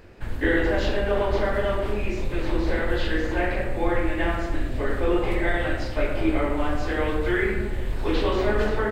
LAX Airport
Recorded December 2006 in Los Angeles Airport LAX
atmosphere, airport, announcement, ambience, field-recording, los-angeles